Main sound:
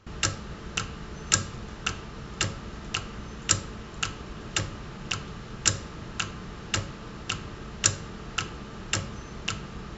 valve